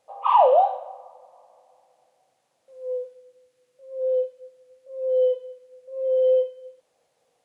This is a nightingale in a very quiet environment, which is played 4 times slower. The gaps between the verses are removed, otherwise there would be always round about 20 seconds silence. The reverb is natural (no sound effects added), but sounds epic after slow downed with factor 4.
Recording distance to the nightingale was 5-6 meter.